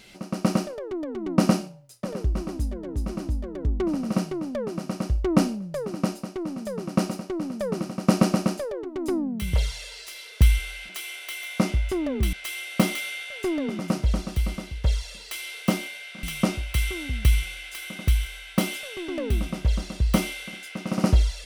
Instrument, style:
drum kit, jazz